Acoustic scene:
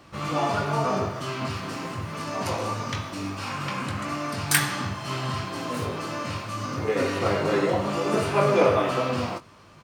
crowded indoor